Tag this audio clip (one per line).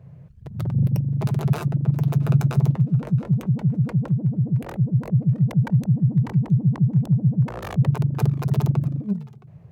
benjolin
electronic
synth
circuit
noise
sound
analog
hardware